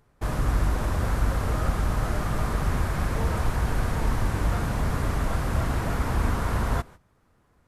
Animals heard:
Canada Goose